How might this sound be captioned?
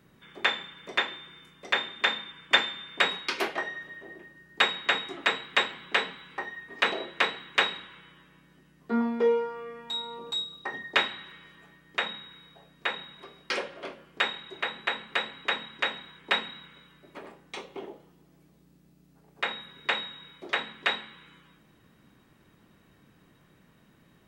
Piano tuning, highest notes, plink sound.